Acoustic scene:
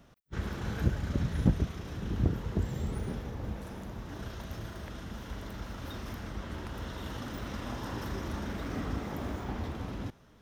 residential area